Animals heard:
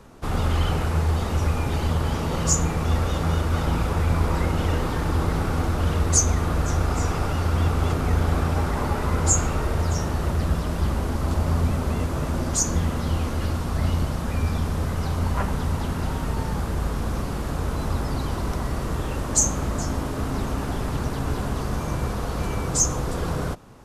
Rufous-capped Warbler